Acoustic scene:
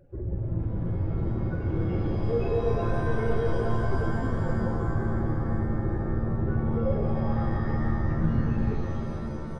bus